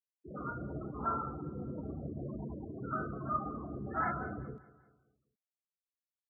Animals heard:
Canada Goose